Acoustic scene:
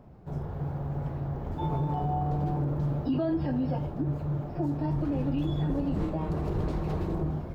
bus